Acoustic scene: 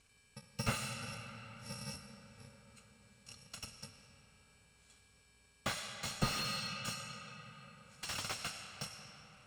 kitchen